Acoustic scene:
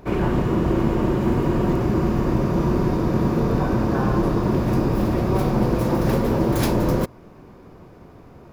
subway